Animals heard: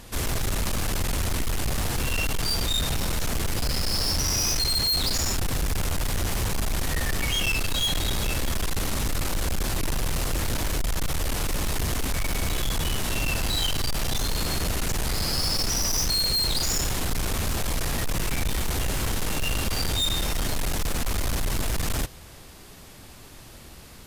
Black-throated Green Warbler, Hermit Thrush